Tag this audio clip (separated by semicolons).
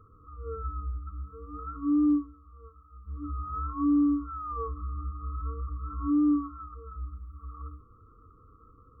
ambiance; background; creepy; disturbing; effect; haunted; horror; scary; sound; terror; weird; whale